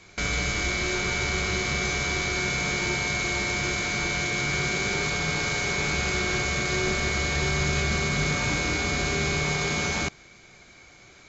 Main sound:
pump